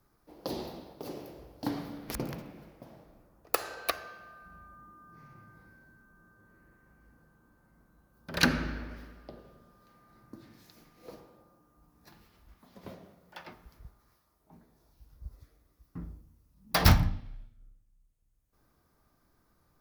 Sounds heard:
bell ringing, door open close, footsteps